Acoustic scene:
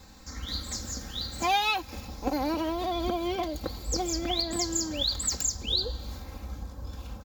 park